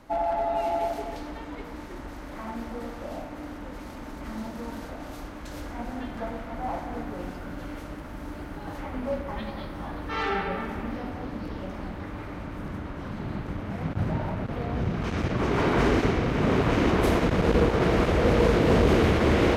Subway Train Arriving - Pyeongchon Station, Seoul, South Korea
A binaural recording of the subway train arriving at Pyeongchon station in Seoul, South Korea. Like most stations in Seoul, it is underground and very reverberant. There is a sharp electronic bell and announcement over the loudspeaker before the train arrives.
transportation, korea, subway, binaural, seoul